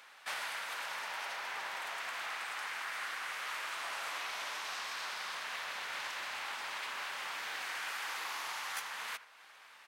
Traffic mel 2
field-recording, italy, main-street, traffic